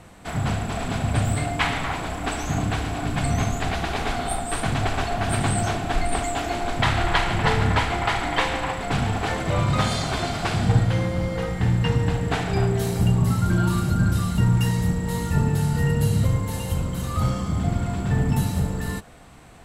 Snares, Cymbals, and Xylophones Ambience
Snares, cymbals, and xylophones practicing.